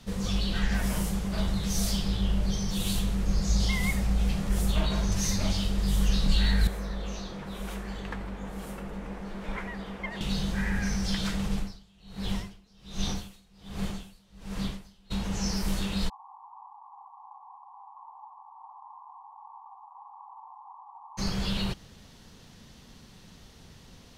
Tascam D60 with AT8022 stereo mic. Ambience bird sound with generator mysteriously humming in background; lake Kariba, if I remember correctly.
zambia, field-rcording, kariba, birds, engine, generator, africa, lake, ambience